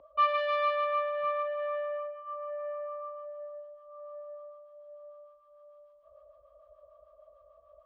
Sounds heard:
piano, keyboard (musical), musical instrument, music